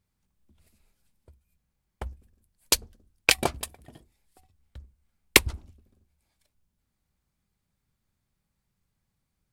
Choping wood with an ax in rural environment
cut, sound, field-recording, breaking, cleaver, nature, forest, choping, wood, ax, hatchet